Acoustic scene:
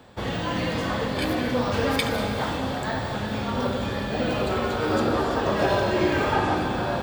cafe